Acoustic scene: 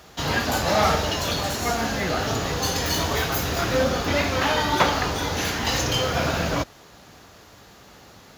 crowded indoor